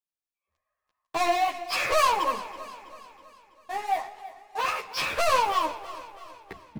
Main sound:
sneeze